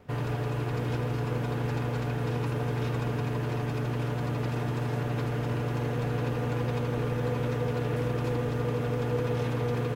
microwave loop
Sound of a microwave at work. Recorded with a Sony IC Recorder and processed in FL Studio's Edison sound editor.